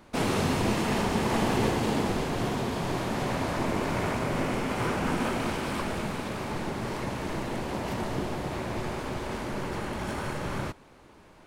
Ocean waves recorded from between two rocks. There's some slight wind noise that can be filtered from 150Hz downward. This is part of a series of recordings for an ambient music project I'm working on.
ambient, ocean-waves, phase-shifted, water, white-noise